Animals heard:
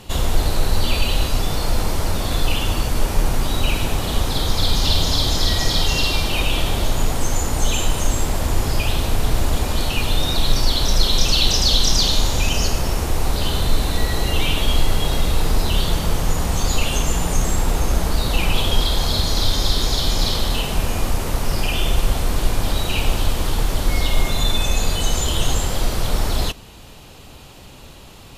Blackburnian Warbler, Hermit Thrush, Northern Parula, Ovenbird, Red-eyed Vireo, Winter Wren